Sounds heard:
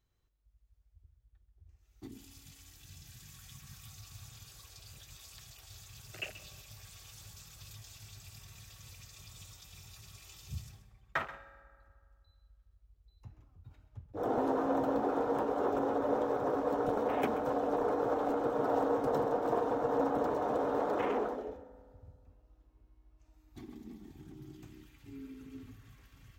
coffee machine, running water